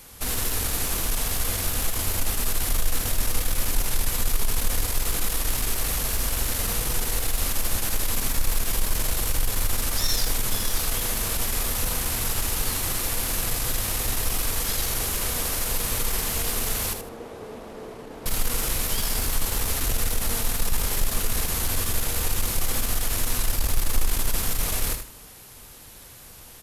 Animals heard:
Hawaii Amakihi